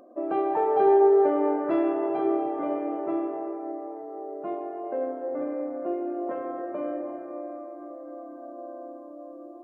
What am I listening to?
Long record-tapeish reverberated piano sequence repeated 2-point-sth times.
Piano & reverberation by my Casio synth. Tempo isn’t accurate.